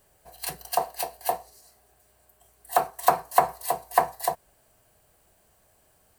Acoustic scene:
kitchen